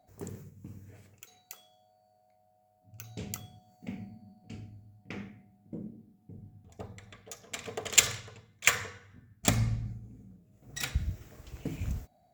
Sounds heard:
bell ringing, door open close, footsteps